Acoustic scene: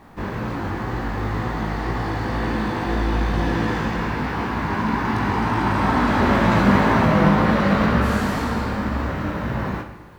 residential area